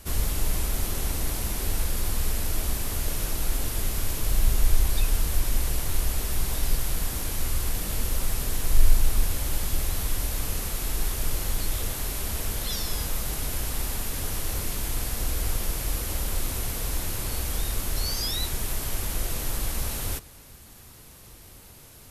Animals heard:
Hawaii Amakihi